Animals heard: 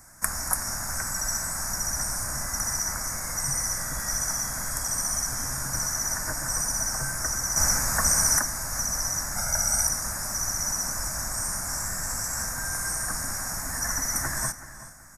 Amazonian Barred-Woodcreeper, Amazonian Grosbeak, Black-faced Antthrush, Little Tinamou